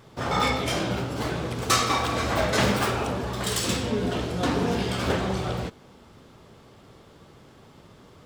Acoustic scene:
restaurant